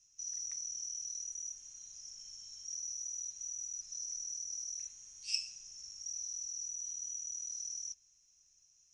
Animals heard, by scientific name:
Dendropsophus minutus